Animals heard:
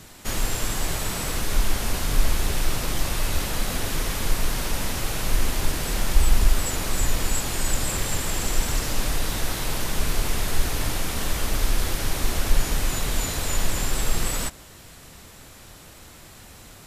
Golden-crowned Kinglet, Mountain Chickadee